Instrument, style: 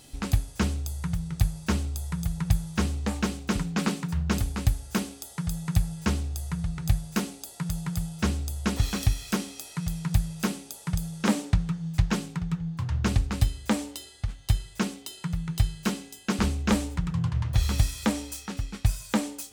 drum kit, jazz